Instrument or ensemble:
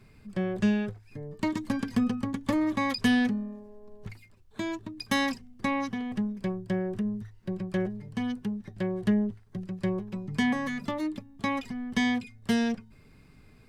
acoustic guitar